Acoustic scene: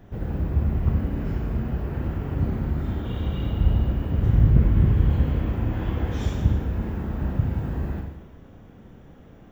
residential area